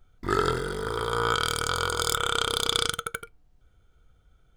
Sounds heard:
burping and eructation